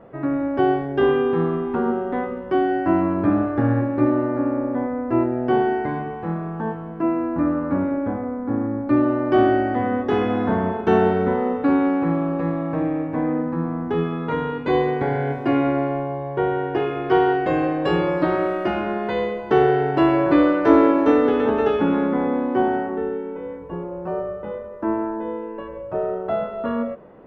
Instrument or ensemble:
solo piano